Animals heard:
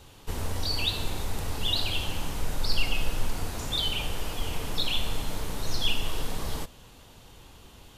Red-eyed Vireo